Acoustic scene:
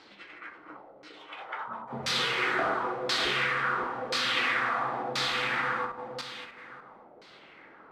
restroom